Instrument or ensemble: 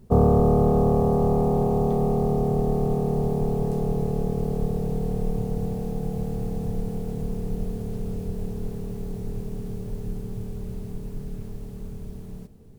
grand piano